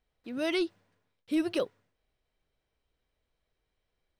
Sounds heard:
child speech and kid speaking, speech, human voice